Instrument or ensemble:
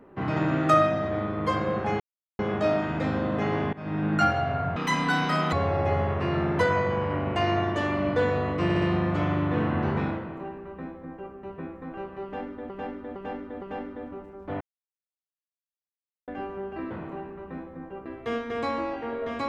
solo piano